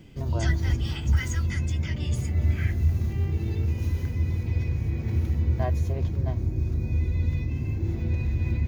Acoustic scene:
car